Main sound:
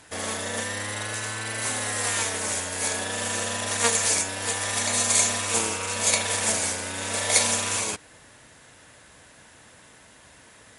lawn mower